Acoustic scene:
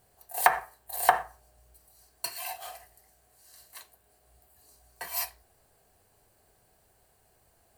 kitchen